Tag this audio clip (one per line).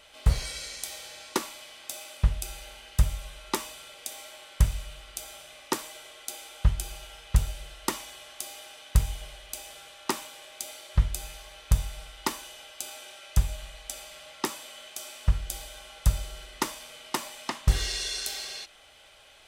110-bpm
ballad
beat
drums